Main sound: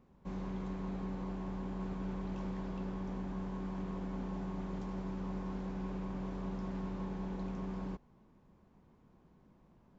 pump